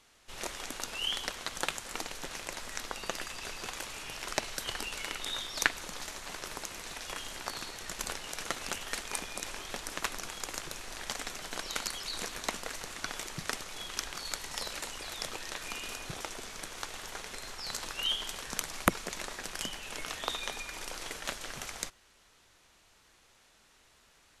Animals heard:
Apapane, Iiwi